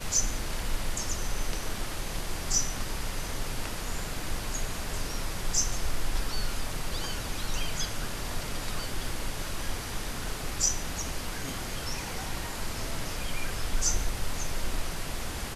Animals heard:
Rufous-capped Warbler